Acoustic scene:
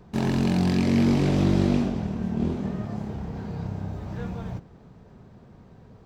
street